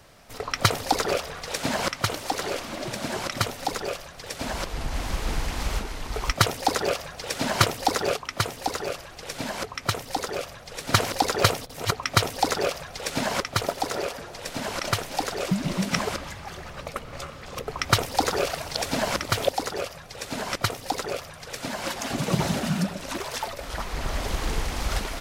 This is a short extract from a sound installation 'The Ocean Misses a Beat' commissioned for a festival in Plymouth, UK and subsequently presented in Chester as part of the 'Up the Wall' Festival. It features recordings of the sea I made at Heybrook Bay in Devon.